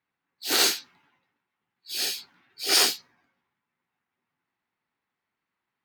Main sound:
sniff